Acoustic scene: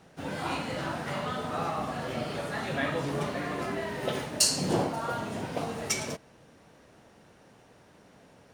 crowded indoor